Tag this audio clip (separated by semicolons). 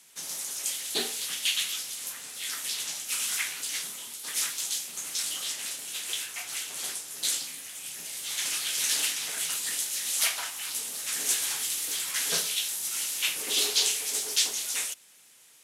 background; morning; Shower